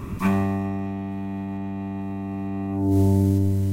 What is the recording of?
A real cello playing the note, G2 (2nd octave on a keyboard) by playing the open G string (third lowest string). Eighth note in a C chromatic scale. All notes in the scale are available in this pack. Notes played by a real cello can be used in editing software to make your own music.